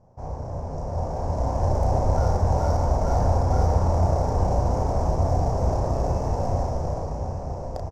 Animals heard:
American Crow